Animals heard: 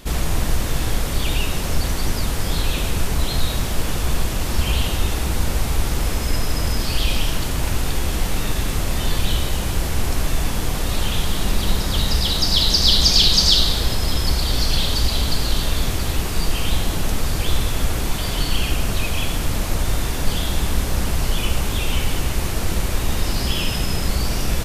Black-throated Green Warbler, Blue Jay, Chestnut-sided Warbler, Ovenbird, Red-eyed Vireo